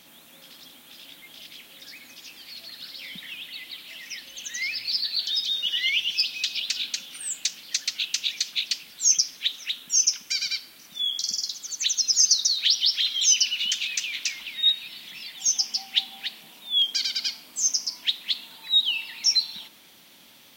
Linnunlaulu, lintuja metsässä / Birdsong in the evening in May, birds singing in the forest, sometimes a distant owl
Lintuja metsässä illalla toukokuussa, eri lajeja, välillä pöllö kauempana.
Paikka/Place: Suomi / Finland / Kitee, Kesälahti
Aika/Date: 16.05.2002
Yle, Linnut, Forest, Soundfx, Linnunlaulu, Finland, Suomi, Birdsong, Yleisradio, Luonto, Finnish-Broadcasting-Company, Nature, Field-Recording, Birds, Tehosteet